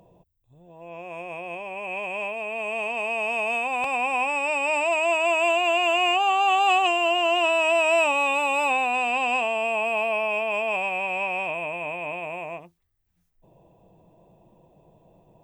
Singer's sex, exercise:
male, scales